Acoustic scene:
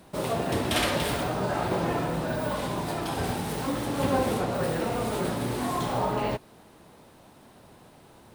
crowded indoor